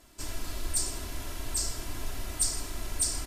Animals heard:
Eastern Chipmunk